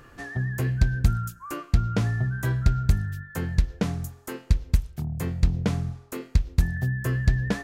Reggae Whistle With Me
Hey! Just made another lil' music! This time it's a happy and chill Reggae!
Used FL Studio 10.
Rhythm inspired by Inhale Exhale Ft. Protoje!